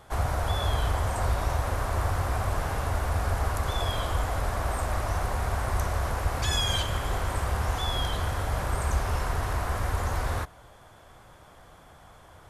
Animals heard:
Blue Jay, Tufted Titmouse, unidentified bird